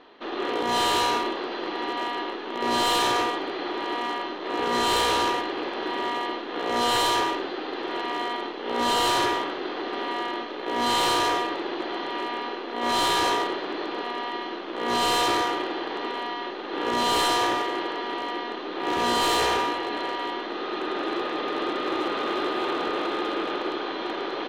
The characteristic sound of a large surveillance radar.
radar, navigation, surveillance